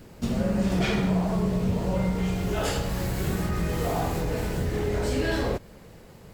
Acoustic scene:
restaurant